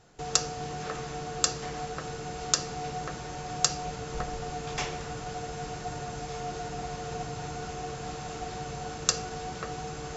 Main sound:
valve